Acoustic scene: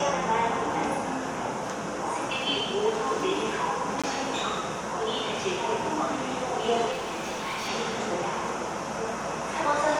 subway station